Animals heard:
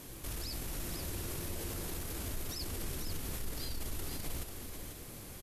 Hawaii Amakihi